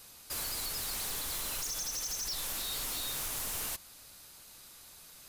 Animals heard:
Mountain Chickadee, Yellow-rumped Warbler